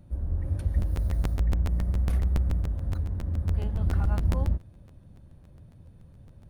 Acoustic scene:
car